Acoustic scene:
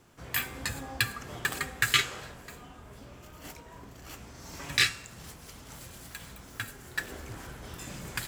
restaurant